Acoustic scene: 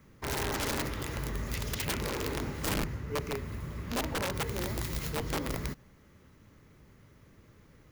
street